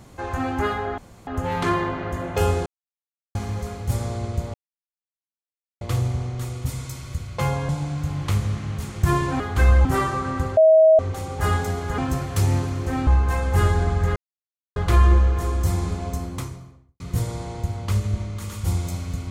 jazz music loop
an 80 BPM Jazz loop made with the Kontakt default library.
jazz, music, loops, game